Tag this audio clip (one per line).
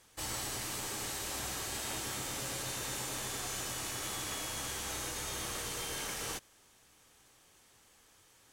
domestic-appliances
spin
spin-cycle
washing
washing-machine